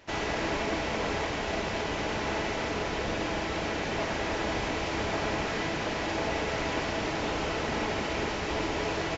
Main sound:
fan